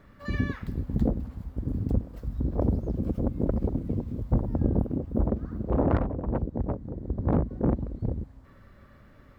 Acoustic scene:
residential area